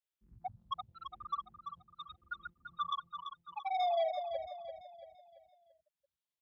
fire truck short good w horn
New York City firetruck with sirens and horns in traffic.
FDNY, firetruck, horns, siren